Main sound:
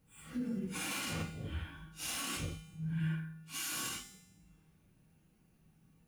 sniff